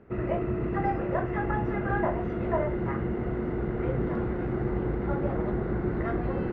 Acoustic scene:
subway